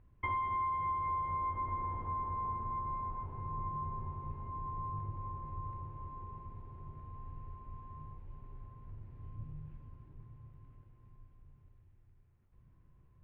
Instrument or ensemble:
grand piano